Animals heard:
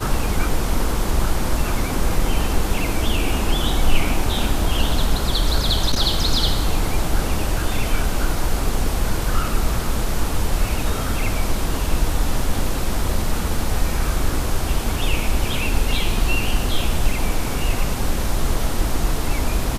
American Robin, Ovenbird, Scarlet Tanager, Wood Thrush